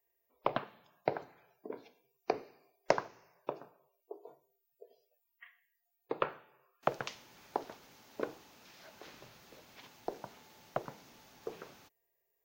Recorded with polaroid cell phone E P4526
walking over a wood floor with my boots